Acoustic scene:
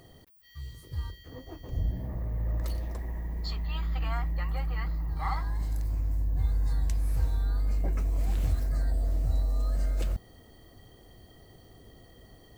car